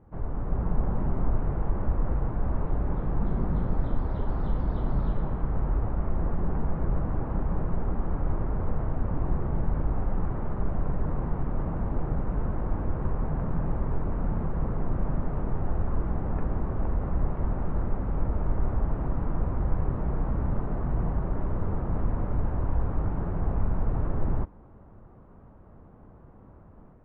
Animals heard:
Ovenbird